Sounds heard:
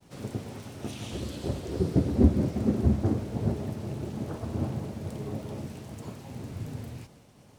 thunder, thunderstorm